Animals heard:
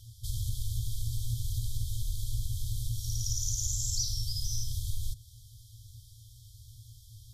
Black-throated Green Warbler, Northern Parula